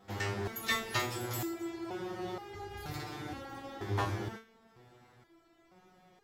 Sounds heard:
door open close, footsteps, keychain